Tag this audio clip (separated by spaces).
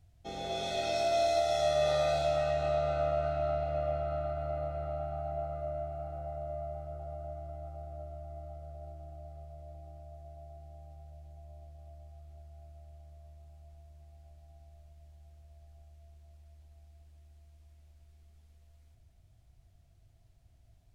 ambiance ambient atmosphere bowed-cymbal overtones soundscape